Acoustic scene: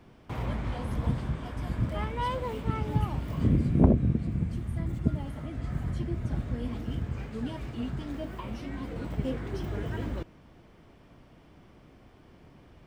residential area